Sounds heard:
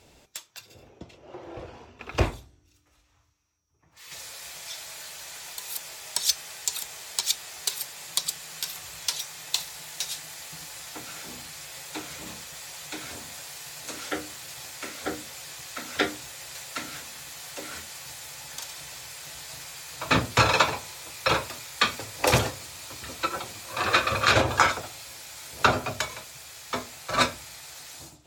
cutlery dishes, running water, wardrobe drawer open close